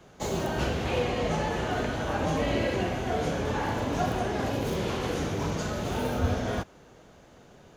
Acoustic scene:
crowded indoor